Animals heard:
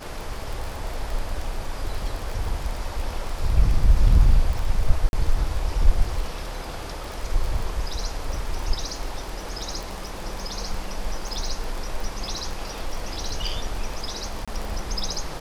Cabanis's Wren, White-crowned Parrot